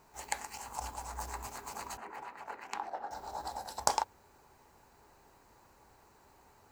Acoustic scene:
restroom